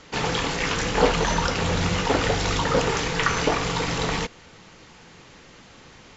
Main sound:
pump